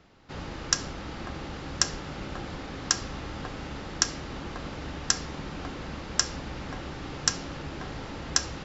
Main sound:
valve